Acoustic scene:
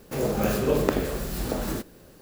crowded indoor